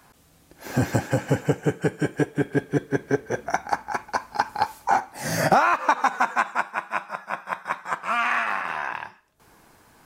Evil Laugh 4
Mad Man Evil Laughing Like A Villain
Bad, Crazy, Deep, Evil, Free, Guy, Halloween, Laugh, Laughter, Villain